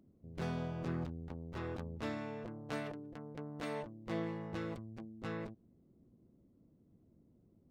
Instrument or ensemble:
acoustic guitar